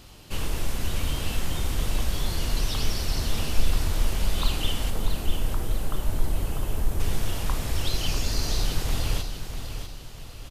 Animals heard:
Chestnut-sided Warbler, Hermit Thrush, Red-eyed Vireo